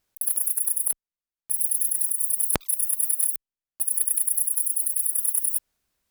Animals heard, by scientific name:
Tettigonia viridissima